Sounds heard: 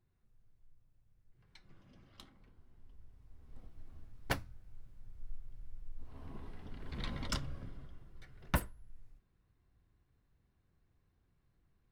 drawer open or close, domestic sounds and home sounds